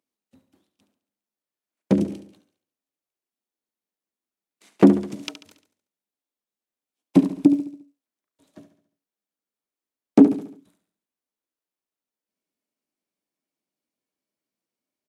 Throwing logs of wood on a small pile. Choose the right sound snippet for your purpose.